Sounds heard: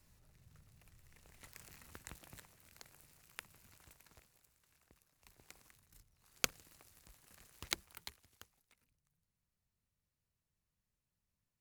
crack, crackle